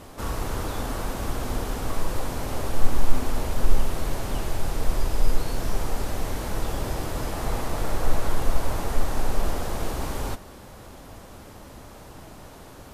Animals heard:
Black-throated Green Warbler, Blue-headed Vireo